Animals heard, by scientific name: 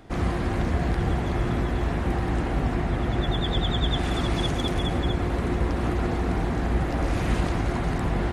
Teleogryllus emma